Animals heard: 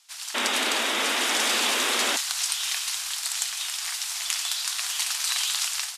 Red-eyed Vireo